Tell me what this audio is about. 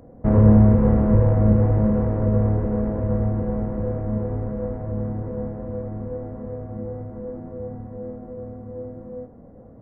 Hi everyone!
SFX for the scream moment in horror game or movies.
Software: Reaktor.
Just download and use. It's absolutely free!
Best Wishes to all independent developers.
phantom, sinister